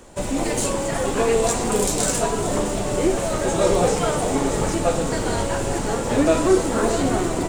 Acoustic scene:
crowded indoor